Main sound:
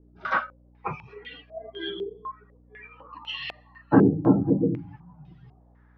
sigh